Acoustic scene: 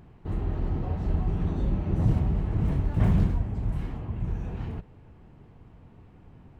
bus